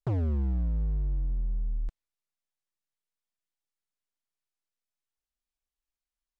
Made using LMMS.
High pitched bass which I have no idea why I made...